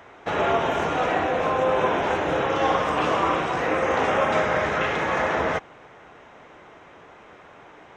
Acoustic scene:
subway station